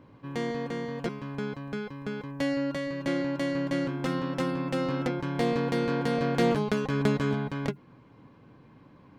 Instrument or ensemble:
acoustic guitar